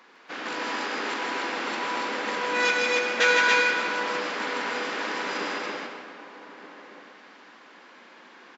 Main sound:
slide rail